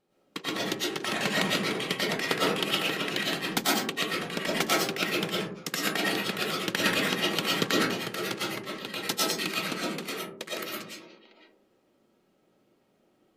This is the sound of typing on a desktop computer. I begin pressing random keys at first, then I begin to use 10-finger typing. This sound has been recorded with an iPhone 4s and edited with gold wave.